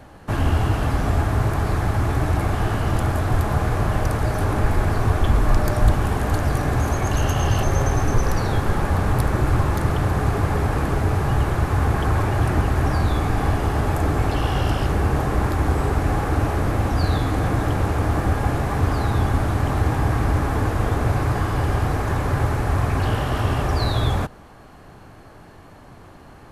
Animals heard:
Downy Woodpecker, Red-winged Blackbird